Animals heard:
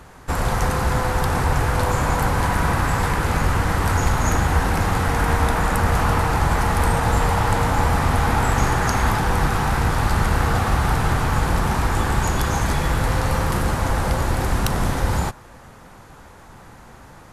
Black-capped Chickadee